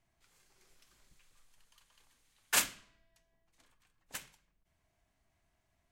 Closing a sliding gate. The gate locks.
sliding-gate, closing-gate, OWI, locking-gate, slide, gate, lock